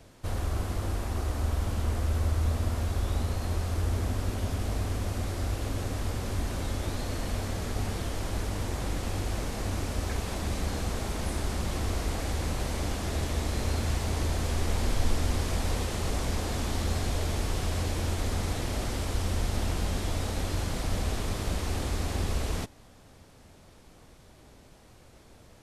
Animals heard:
Eastern Wood-Pewee